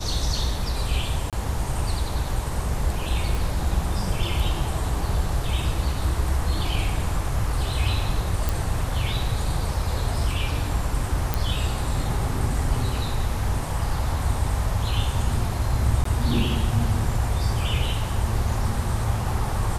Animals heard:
American Goldfinch, Ovenbird, Red-eyed Vireo